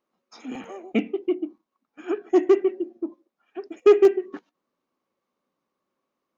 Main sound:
laughter